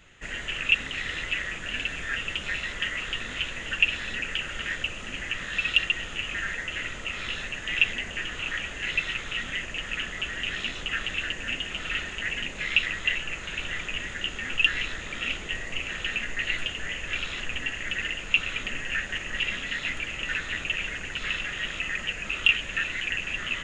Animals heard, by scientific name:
Boana bischoffi, Scinax perereca, Sphaenorhynchus surdus